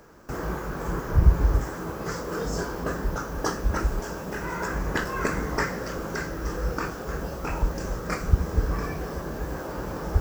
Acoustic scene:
residential area